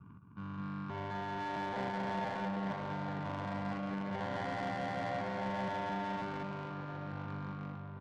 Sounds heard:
keyboard (musical), musical instrument, music